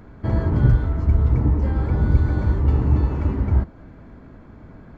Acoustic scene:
car